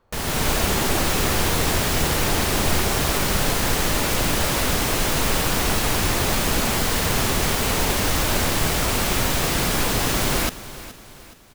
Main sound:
car